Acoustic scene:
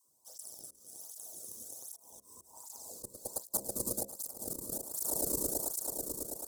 restroom